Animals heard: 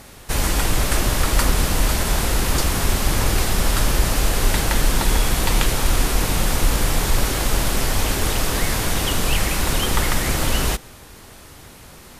Black-headed Grosbeak